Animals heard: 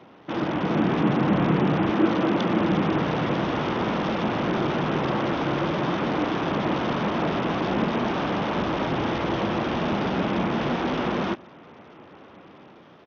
Golden-crowned Kinglet